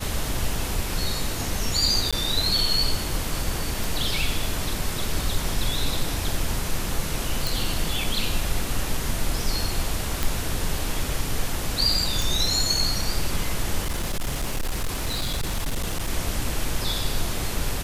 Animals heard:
Black-throated Green Warbler, Blue-headed Vireo, Brown Creeper, Eastern Wood pewee, Ovenbird, Red-eyed Vireo